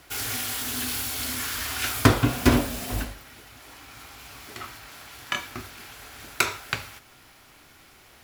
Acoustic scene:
kitchen